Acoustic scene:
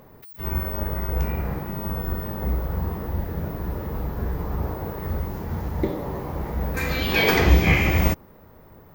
elevator